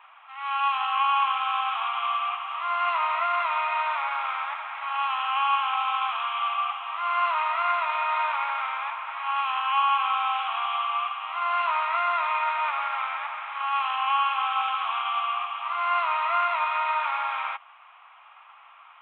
Dark Medieval Female Background Vocal - Bbmin - 110bpm
background, cinematic, dark, eerie, emotional, female, girl, hip-hop, hiphop, medieval, rap, scary, serious, spooky, trap, trippy, vocal, voice, vox, woman